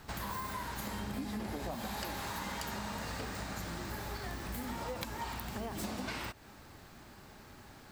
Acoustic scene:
restaurant